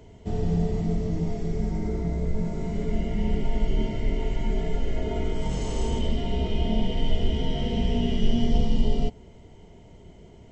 Soundtrack in progress intended for short psychological thriller concerning lack of communication.
Sounds pulled from recordings made in 1985 in home studio, various analog synths and strings. Adjusted and layered for confusion.
Audacity, 2013 Macbook Pro.
bizarre, confusion, dark, dread, dream, dreamlike, evil, fear, horror, huge, jolting, psychedelic, Strange, surprising, time, unearthly, warp, weird